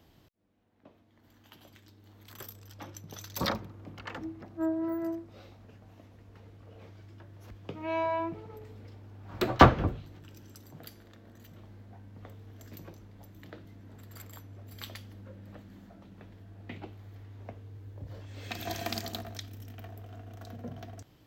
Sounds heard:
door open close, footsteps, keychain, running water